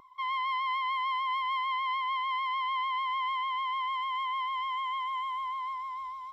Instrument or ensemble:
oboe